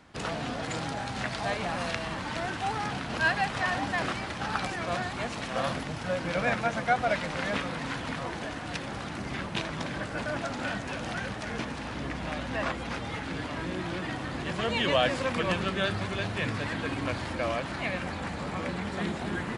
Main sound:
horn honk